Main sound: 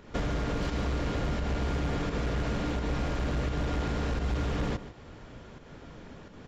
fan